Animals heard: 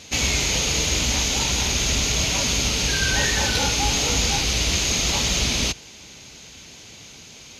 Long-tailed Manakin